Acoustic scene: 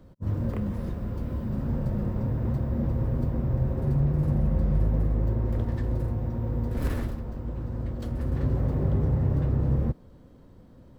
bus